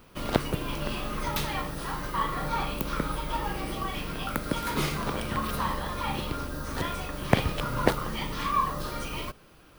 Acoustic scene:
elevator